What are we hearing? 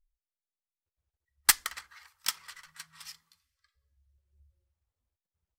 Light Electronics Shaking
A sound of light electronics being briefly shaken. A little plasticy, with loose components, for some sort of small doodad. Recorded on Blue Snowball for The Super Legit Podcast.